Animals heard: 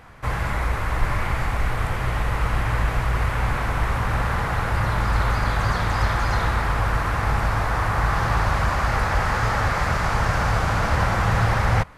Ovenbird